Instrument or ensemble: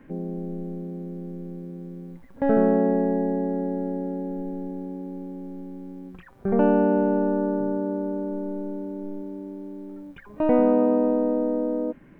electric guitar